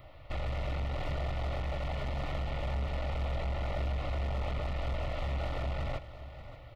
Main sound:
fan